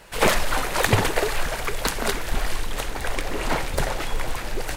POOL SWIMMING R-L
-Swimming and paddling in pool, right-to-left
paddle, paddling, pool, splash, splashing, swim, swimming, water, waves